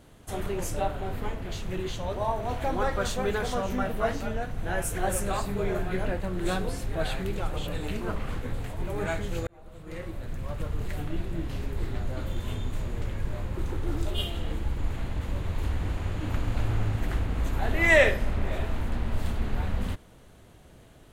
dubai goldmarket
walking a touristmarket in Dubai... I suddenly have a lot of friends.
arabian, buying, chatting, field-recording, market, merchandise, people, selling, talking